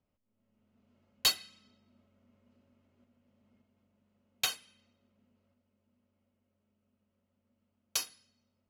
Hammering metal 1
Hammering metal component
Metallic, Metalworking